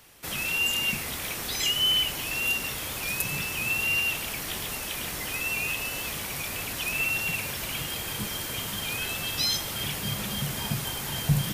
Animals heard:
Blue-naped Mousebird, Gray-backed Camaroptera